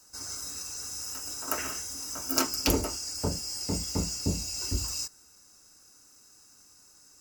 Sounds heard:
running water